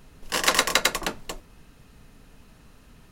Creak Wood Floor 10
A sound of a creack on a wooden floor recorded on set for a short film.
This is one of the many, so check out the 'Creacks' pack if you need more different creaks.
Used Sony PCM-D50.